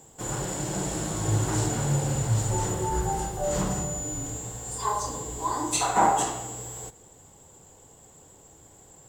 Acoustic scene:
elevator